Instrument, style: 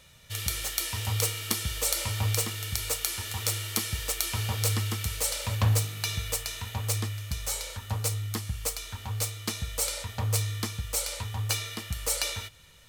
drum kit, afrocuban